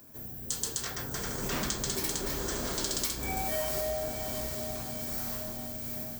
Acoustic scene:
elevator